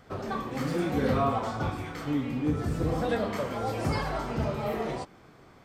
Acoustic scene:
crowded indoor